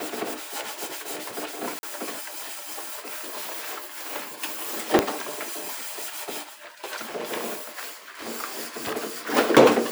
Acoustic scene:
kitchen